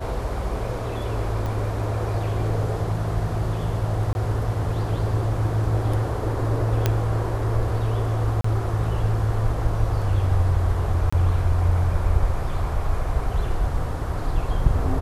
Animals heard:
Red-eyed Vireo